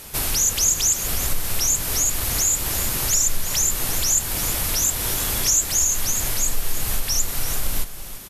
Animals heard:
White-crowned Sparrow